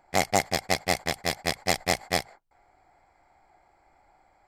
Squeaky pig dog toy snorting squeal oink grunt 006
Several grunts from a rubber dog toy
dog, plastic, rubber, squark, squeak, toy